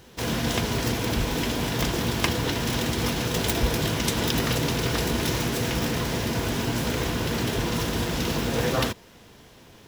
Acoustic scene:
kitchen